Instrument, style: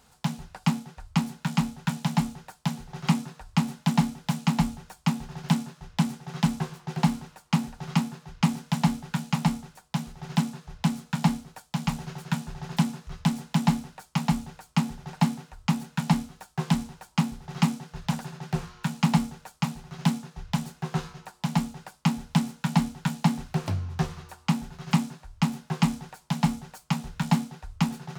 drum kit, neworleans